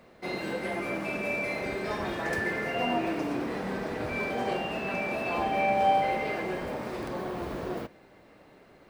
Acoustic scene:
subway station